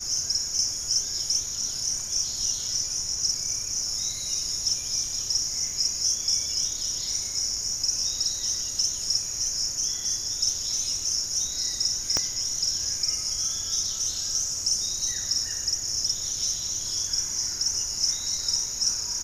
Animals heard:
Buff-throated Woodcreeper, Dusky-capped Greenlet, Fasciated Antshrike, Hauxwell's Thrush, Piratic Flycatcher, Thrush-like Wren, Undulated Tinamou